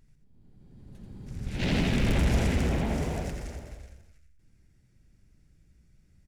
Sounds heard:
fire